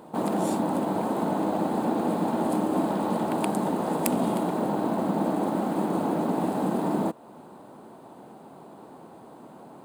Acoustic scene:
car